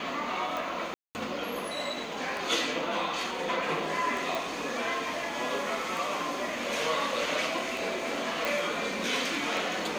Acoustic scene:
cafe